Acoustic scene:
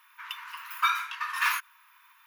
restaurant